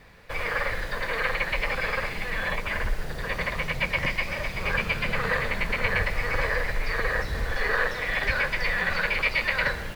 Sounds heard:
bird, frog, wild animals, animal